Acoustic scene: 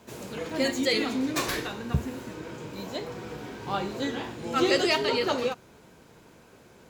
restaurant